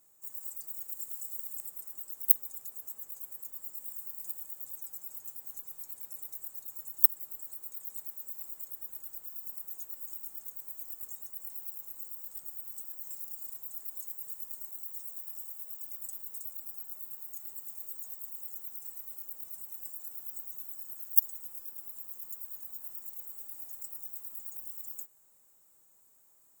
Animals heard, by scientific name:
Decticus verrucivorus